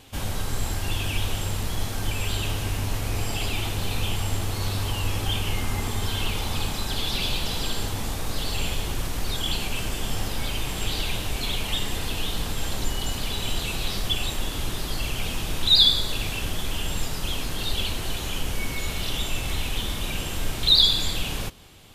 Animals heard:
Blue-headed Vireo, Eastern Wood pewee, Hermit Thrush, Ovenbird, Red-eyed Vireo, Unknown